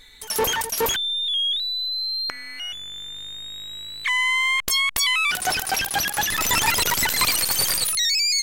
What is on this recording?
cartoon-like loop made with Native Instruments Reaktor and Adobe Audition
industrial, loop, glitch, sound-design, electronic, noisy, 2-bar, squeaky